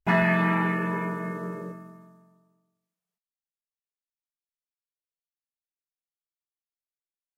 Church Bell 8
A big spooky Tubular bell hit.
I'd love to see it!